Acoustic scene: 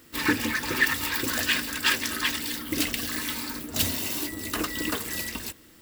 kitchen